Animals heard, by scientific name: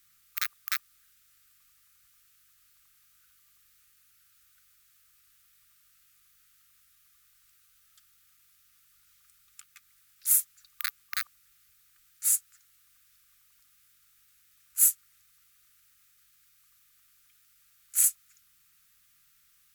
Poecilimon propinquus